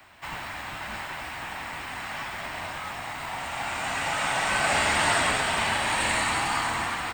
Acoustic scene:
street